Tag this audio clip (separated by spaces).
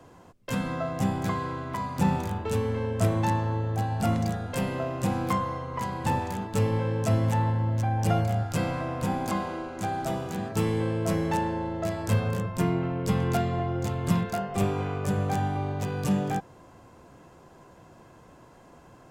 emotional piano song sad guitar existence